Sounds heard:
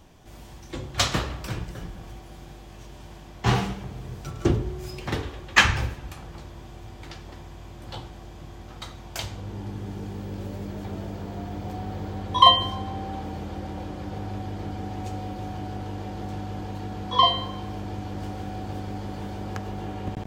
microwave, phone ringing